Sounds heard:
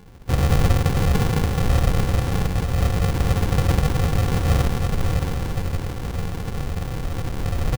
thunder, thunderstorm